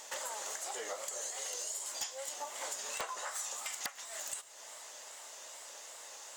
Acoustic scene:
restaurant